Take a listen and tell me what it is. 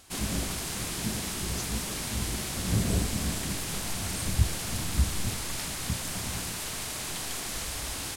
Rain in the wood
Rain and electrical storm taken in an Italian wood with tascam dr40
Rain, wood